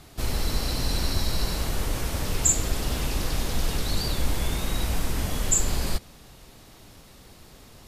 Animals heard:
Chipping Sparrow, Eastern Wood pewee, Pine Warbler, Unknown